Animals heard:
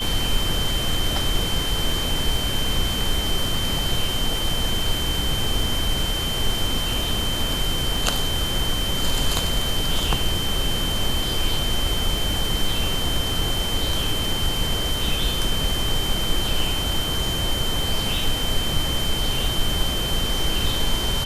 Red-eyed Vireo